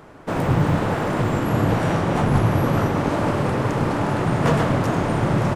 Mid range field recording of the area in front of the New York Times building in New York, taken next to the building on the corner of 8th Ave and West 40th St. Cars can be heard driving by, horns are honked, brakes are trodden etc. A sweeper vehicle features sometimes.
People can rarely be heard, as the recording was done at about 6 AM on a Saturday morning in March 2012.
Recorded with a Zoom H2, mics set to 90° dispersion.